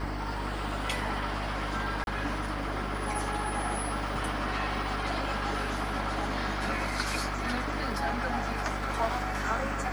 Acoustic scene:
bus